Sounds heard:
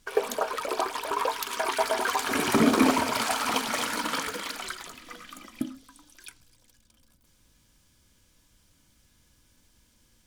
toilet flush, gurgling, domestic sounds and home sounds, water